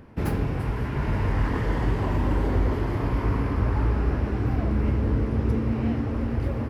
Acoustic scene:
street